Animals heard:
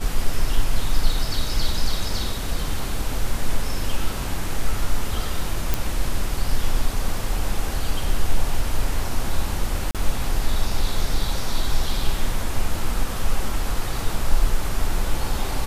American Crow, Ovenbird, Red-eyed Vireo